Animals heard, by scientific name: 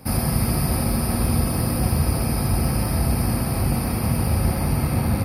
Neocicada hieroglyphica